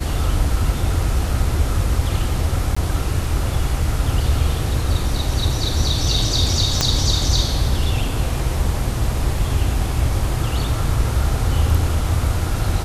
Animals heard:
American Crow, Ovenbird, Red-eyed Vireo